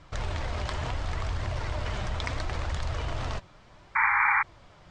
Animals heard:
Northern Cardinal